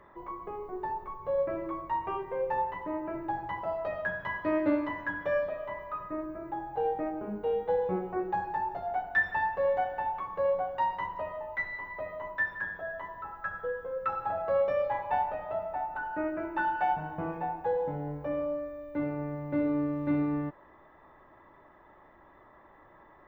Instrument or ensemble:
solo piano